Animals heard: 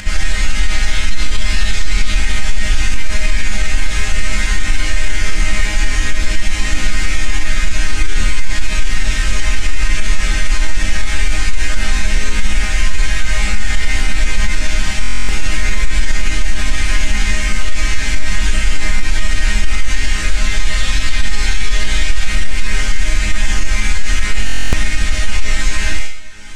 Ovenbird